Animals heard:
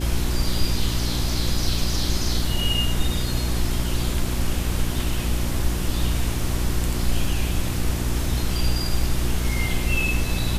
Black-throated Green Warbler, Hermit Thrush, Ovenbird, Red-eyed Vireo